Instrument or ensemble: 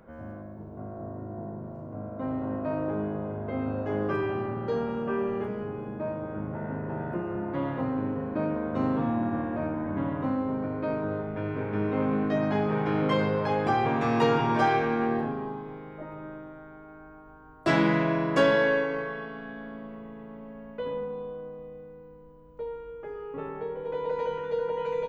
solo piano